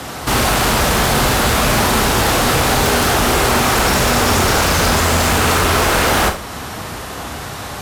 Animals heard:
Blackburnian Warbler